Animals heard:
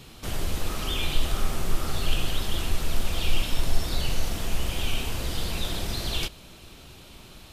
American Crow, Black-throated Green Warbler, Ovenbird, Red-eyed Vireo